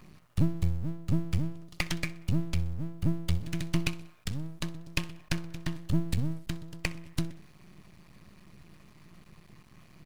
Just a short loop of my udu